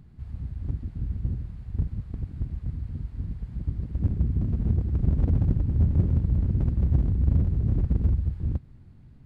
Abstract Soundscape Project